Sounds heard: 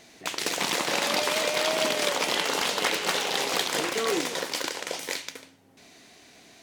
applause, crowd, cheering, human group actions